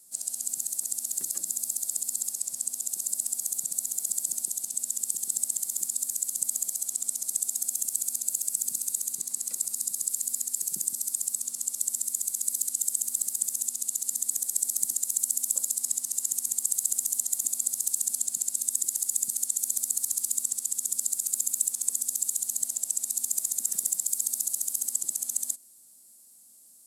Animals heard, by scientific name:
Omocestus viridulus